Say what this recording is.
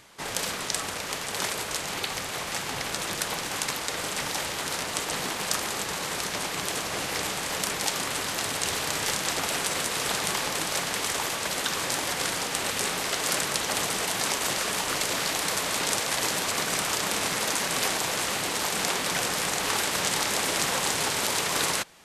Short break in a two hour thunderstorm, with a blackbird starting to sing,
then heavy rain and distant thunder, recorded at the veranda of my house in a
suburb of Cologne, Germany, June 1997, late afternoon. Stereo, Dat-recorder.
water, weather, storm, rain, lightning, ambient, nature, thunder, field-recording